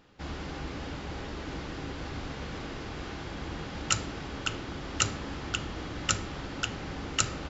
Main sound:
valve